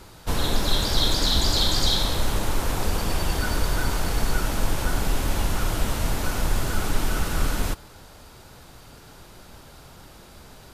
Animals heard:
American Crow, Dark-eyed Junco, Ovenbird